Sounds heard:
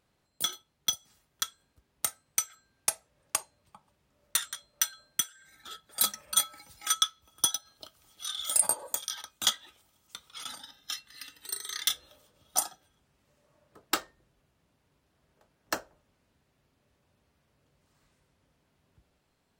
cutlery dishes, light switch